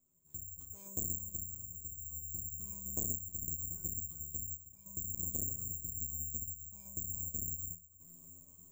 Pattern1var2 Loop2
Just playing around created this loop in Reason 8.
Contains a simple drum pattern that was mashed up through some distortion effects and a few simple notes from a monophonic pseudo-analogue synth.
120 bpm.
120bpm, beat, loop, pseudo-analogue, Reason-8